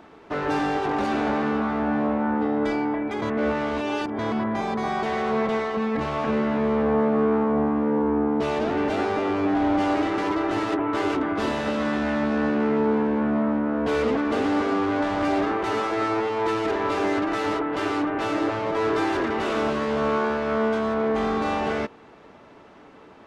Slow and atmospheric electric guitar solo with delay and draw. It is long enough :).
psychedelic, improvised, instrumental, music, experimental, melodical, guitar, acoustic